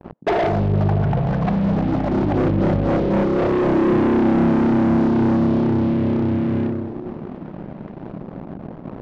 Sound of transformers made from various synthesizers
Reggae, A, House, transformers, 1, WaterminD